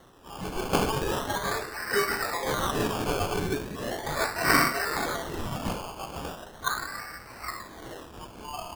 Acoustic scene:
crowded indoor